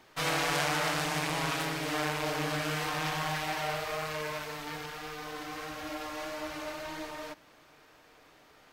15Y08M20-Drone Take Off 01
A quadcopter-style drone takes off, and hovers at a distance.
Swarm, Drone, Bee, Propelllers